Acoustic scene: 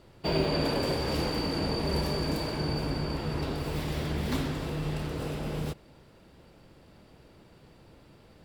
subway station